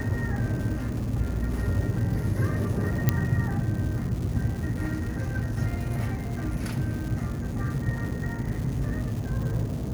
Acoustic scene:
cafe